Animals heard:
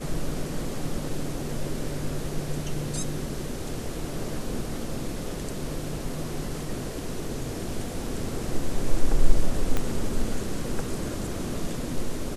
Hawaii Amakihi